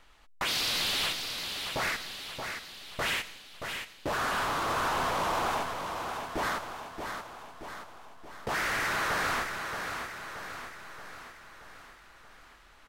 SYnth NoisesAN
Even MORE SYnthetic sounds! Totally FREE!
amSynth, Sine generator and several Ladspa, LV2 filters used.
Hope you enjoy the audio clips.
Thanks
Weird, Strange, Factory, Sci-Fi, Machine, Synthetic, Machinery